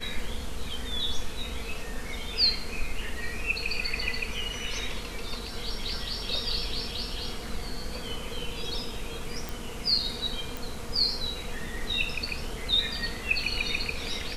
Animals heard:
Apapane, Hawaii Amakihi